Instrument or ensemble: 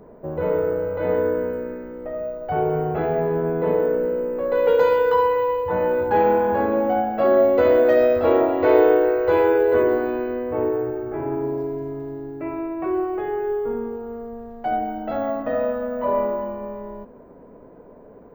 solo piano